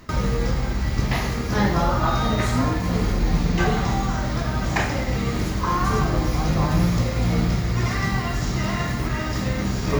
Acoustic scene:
cafe